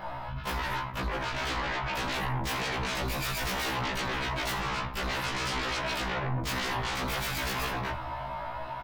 120bpm Loop P104
Processed acid-loop 120 bpm with drums and human voice